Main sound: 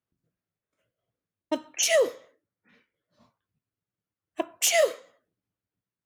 sneeze